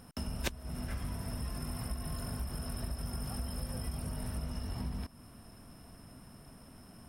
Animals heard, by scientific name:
Tettigonia viridissima